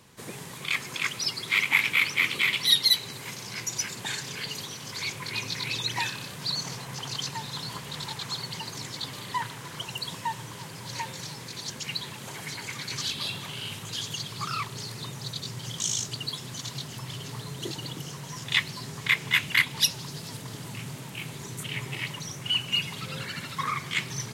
20180401.marsh-016.warbler
Marsh ambiance, dominated by callings from Great Reed Warbler. Clippy XLR EM172 Matched Stereo Pair (FEL Communications Ltd) into Sound Devices Mixpre-3. Recorded near Centro de Visitantes Jose Antonio Valverde (Doñana National Park, Spain)
ambiance, birds, donana, field-recording, Great-Reed-Warbler, marshes, nature, south-spain, spring